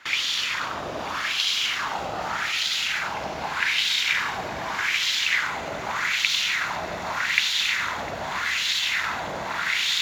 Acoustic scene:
park